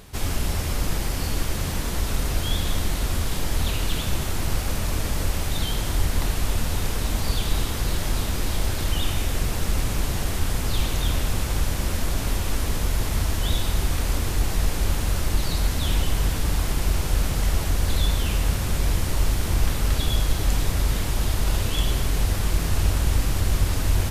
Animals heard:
Black-throated Green Warbler, Blue-headed Vireo, Ovenbird